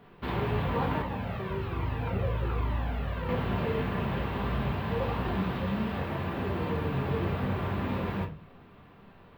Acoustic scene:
residential area